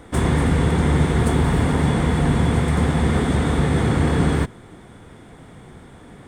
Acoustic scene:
subway